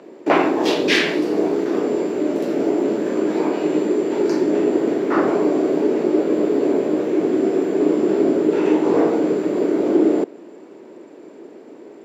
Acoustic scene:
elevator